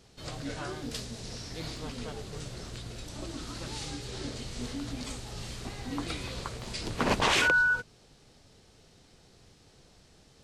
Inside the evil corporation during holiday shopping with the DS-40.
field-recording, shopping, christmas, crowd